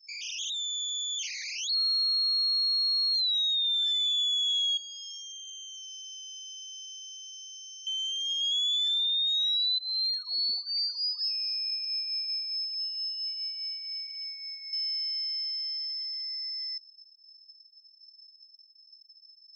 circuit bending baby radio fm